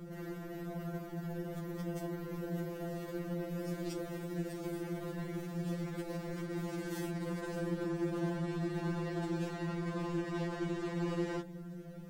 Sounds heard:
microwave